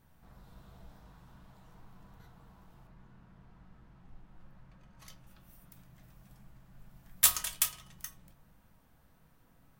Sounds of a metal outdoor gate latch opening and closing